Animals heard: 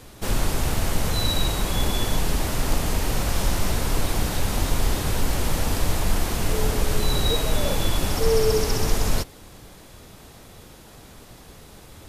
Black-capped Chickadee, Mourning Dove, Northern Parula